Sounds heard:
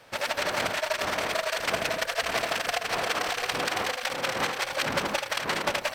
rattle